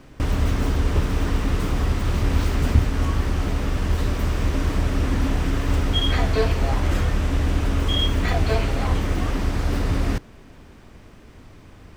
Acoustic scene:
bus